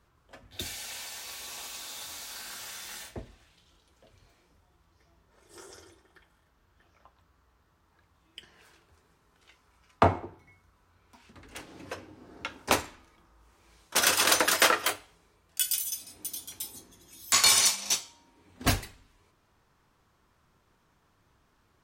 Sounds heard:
cutlery dishes, running water, wardrobe drawer open close